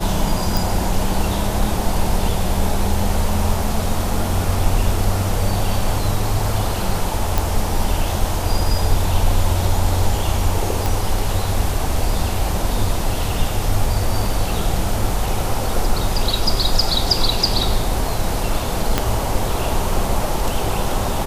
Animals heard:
Black-throated Blue Warbler, Black-throated Green Warbler, Ovenbird, Red-eyed Vireo